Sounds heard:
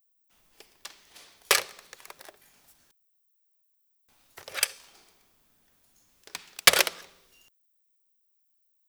telephone, alarm